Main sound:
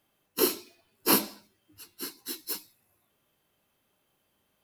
sniff